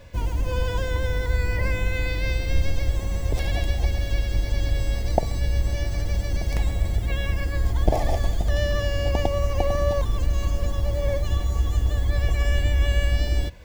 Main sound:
mosquito